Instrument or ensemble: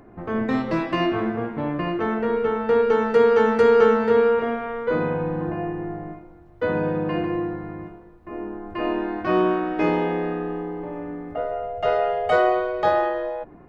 solo piano